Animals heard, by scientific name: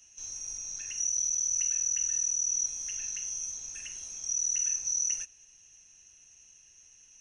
Leptodactylus podicipinus